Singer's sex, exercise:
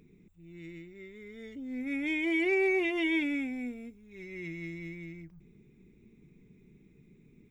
male, scales